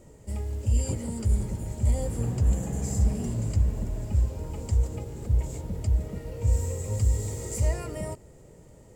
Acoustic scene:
car